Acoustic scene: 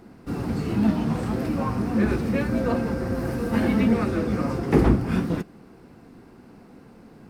subway